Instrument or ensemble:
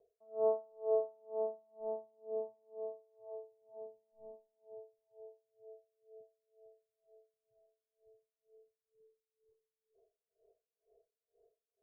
strumstick